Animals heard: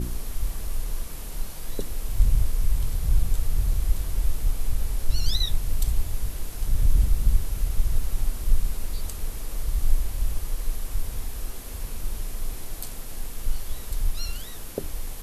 Hawaii Amakihi